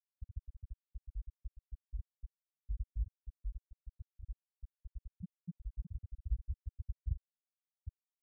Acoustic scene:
subway station